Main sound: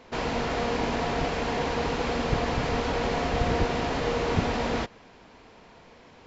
fan